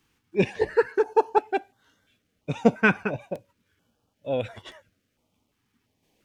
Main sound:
laughter